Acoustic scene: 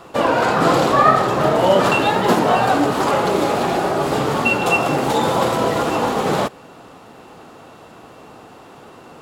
crowded indoor